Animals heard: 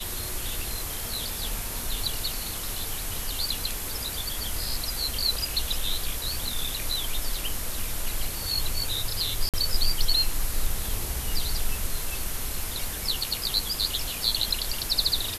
Eurasian Skylark